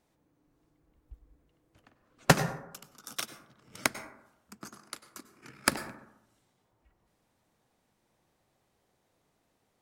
Closing a tool box
box, click-clack